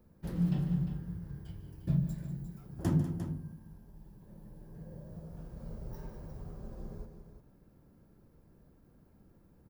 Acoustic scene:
elevator